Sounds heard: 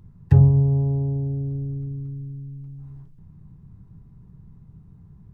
bowed string instrument, musical instrument, music